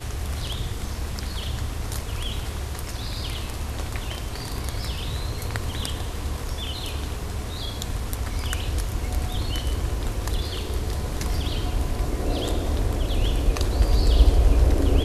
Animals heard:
Eastern Wood-Pewee, Red-eyed Vireo